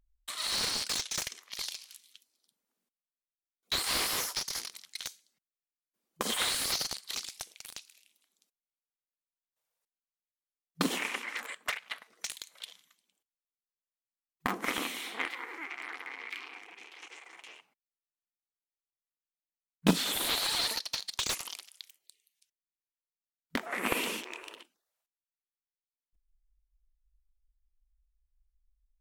Squish Foley 01
Foley sounds made with mouth.
CAD E100S > Marantz PMD661